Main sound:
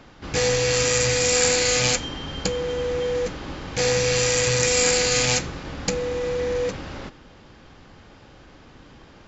slide rail